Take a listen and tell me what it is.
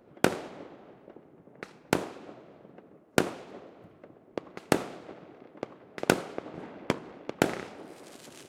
Fireworks Crackle
Audio was recorded on ZOOM H5 with X-Y stereo microphone. The sound contains a lot of explosions of fireworks for the New Year
bang, CZ, Czech, New